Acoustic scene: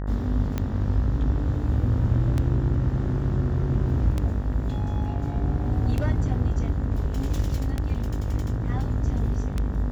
bus